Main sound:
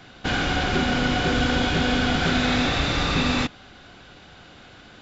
slide rail